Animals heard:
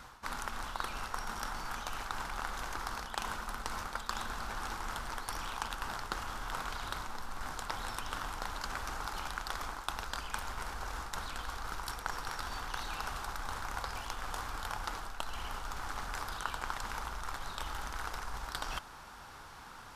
Black-throated Green Warbler, Red-eyed Vireo